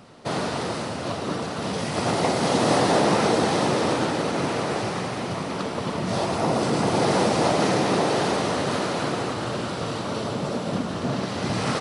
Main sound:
waves